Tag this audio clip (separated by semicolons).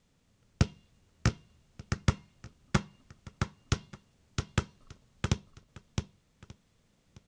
basketball; bounce; bouncing